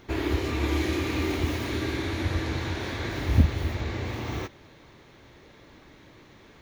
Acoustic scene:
residential area